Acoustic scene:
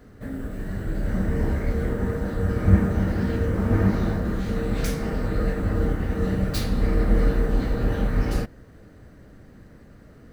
elevator